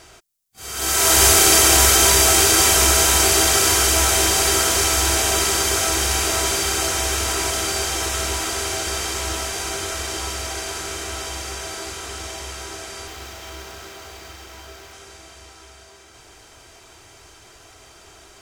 Ambient Downfilter, recorded in fl studio, with some instruments.